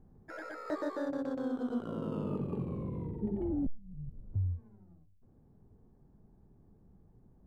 Syserr2-computer totally disagrees
System or Application Message or Notification
screeching, power, fun, dump, fail, absturz, fault, freeze, bluescreen, screech, halt